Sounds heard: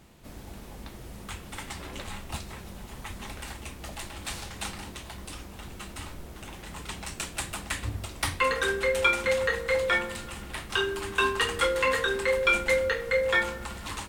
keyboard typing, phone ringing